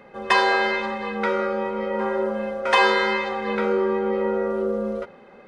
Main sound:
bell